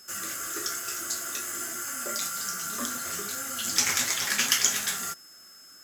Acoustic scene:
restroom